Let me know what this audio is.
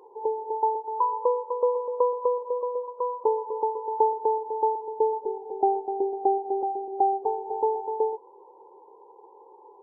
Bell Synth line
techno, progressive synth,bell sound
trance, club, melody, dance, electronic, electro, techno, synth, loop